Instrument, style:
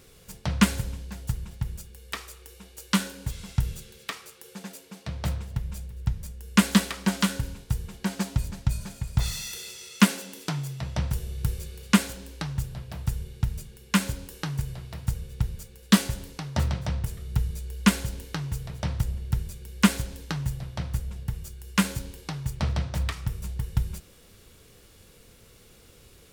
drum kit, afrocuban